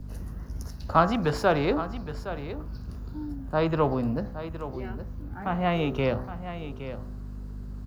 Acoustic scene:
park